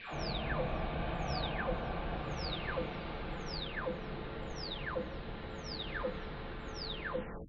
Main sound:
valve